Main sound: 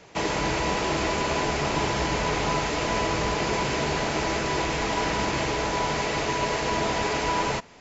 fan